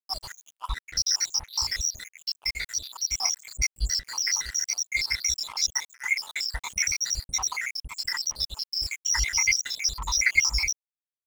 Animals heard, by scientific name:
Boana albopunctata, Physalaemus cuvieri